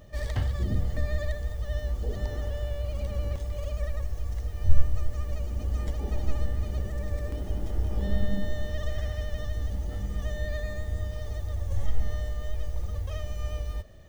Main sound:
mosquito